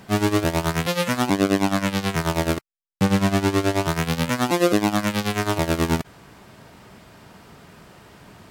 Dubstep synth to accompany bass wobble in this pack. Oscillates every beat at 140bpm.